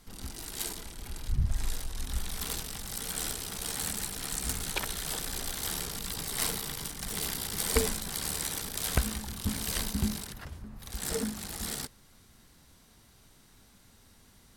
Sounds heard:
bicycle, vehicle